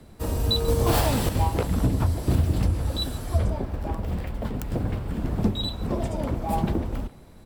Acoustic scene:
bus